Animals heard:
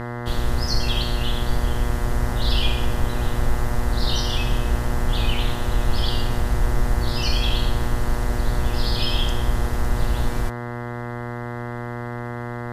Red-eyed Vireo